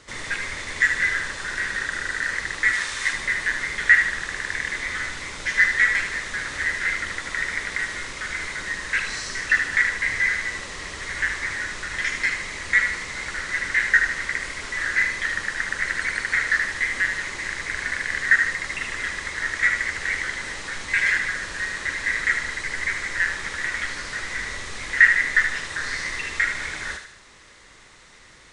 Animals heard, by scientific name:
Boana bischoffi, Sphaenorhynchus surdus